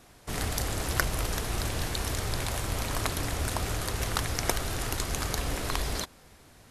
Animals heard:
Ovenbird